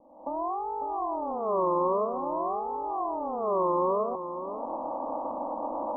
typical up 'n down